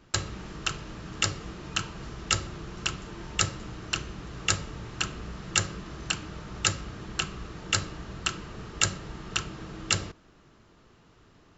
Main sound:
valve